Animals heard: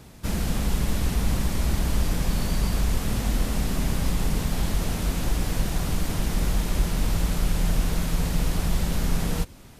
Black-throated Green Warbler